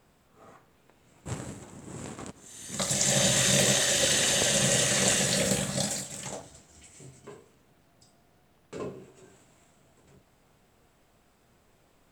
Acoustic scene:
kitchen